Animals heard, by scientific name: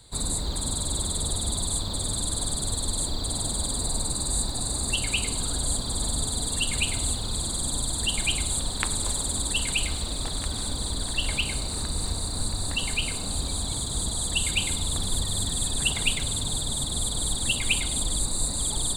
Atrapsalta furcilla